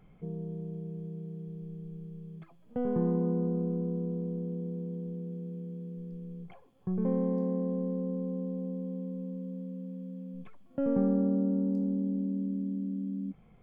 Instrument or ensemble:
electric guitar